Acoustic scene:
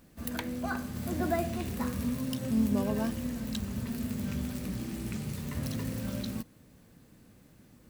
restaurant